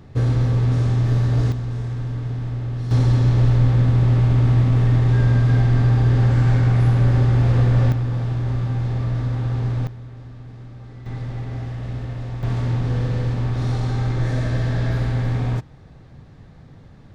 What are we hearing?
Mall Corridor, Loud Hum
Quiet area in the mall, loud hum.
tone, room, shopping, center, mall, store, echo, ambience